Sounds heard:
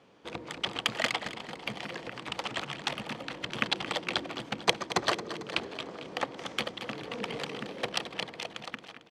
computer keyboard, typing, domestic sounds and home sounds